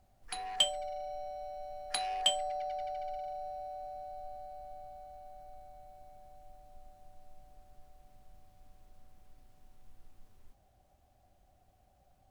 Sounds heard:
doorbell, door, domestic sounds and home sounds, alarm